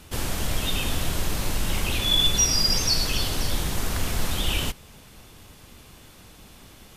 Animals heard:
Hermit Thrush, Red-eyed Vireo